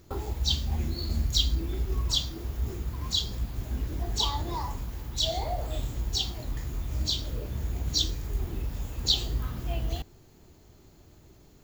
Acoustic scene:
park